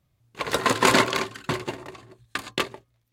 Scoop in Ice Bucket FF288
Scooping ice out of container full of ice, ice hitting metal
container, Scooping, ice